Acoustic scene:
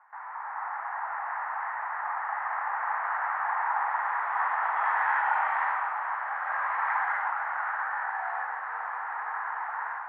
street